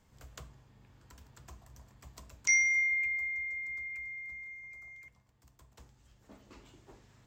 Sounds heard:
keyboard typing, phone ringing